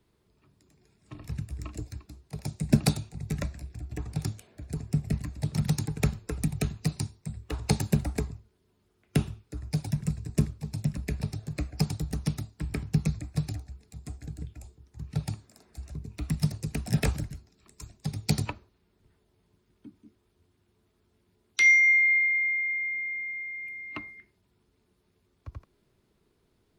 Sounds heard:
keyboard typing, phone ringing